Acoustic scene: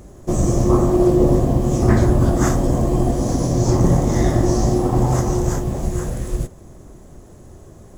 elevator